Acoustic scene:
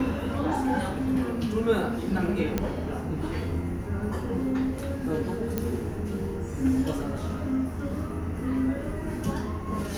restaurant